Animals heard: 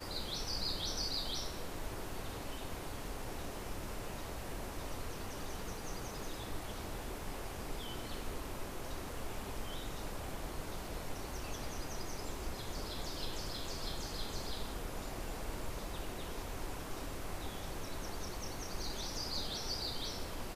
Blue-headed Vireo, Common Yellowthroat, Golden-crowned Kinglet, Ovenbird, Yellow-rumped Warbler